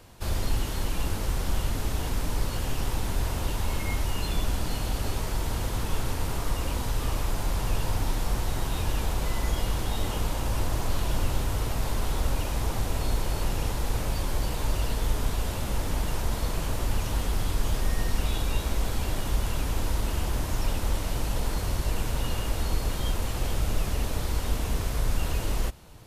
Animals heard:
Black-capped Chickadee, Hermit Thrush, Red-eyed Vireo